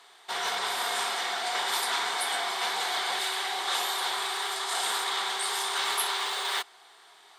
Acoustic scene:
subway